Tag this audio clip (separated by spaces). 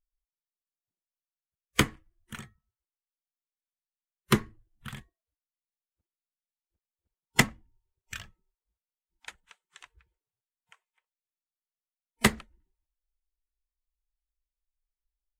bed bedroom clock close door drawer house household lamp noise ring slam tick window